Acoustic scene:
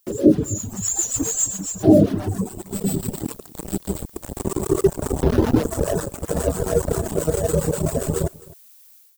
elevator